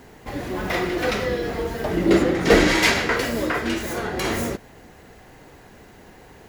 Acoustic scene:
crowded indoor